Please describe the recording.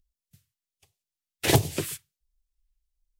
soft impact
sound made by dropping a hoody knotted and tightened into a ball being dropped on a couch, carpet floor and a pillow
dispose, drop, fabric, foley, garbage, ground, hit, impact, pillow, rubbish, soft, textile, thud